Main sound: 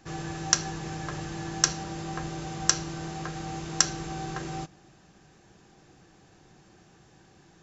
valve